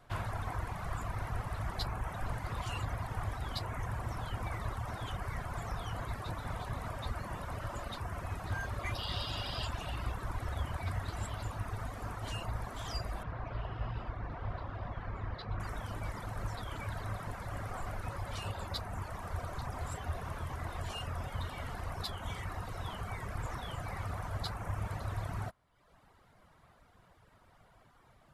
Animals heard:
Common Grackle, Northern Cardinal, Red-winged Blackbird